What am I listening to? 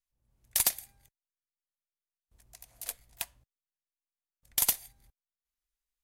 Minolta Camera Shutter
Here is a nice wind up and release shutter sound from a Minolta film camera